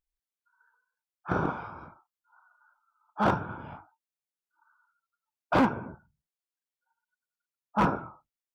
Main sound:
sigh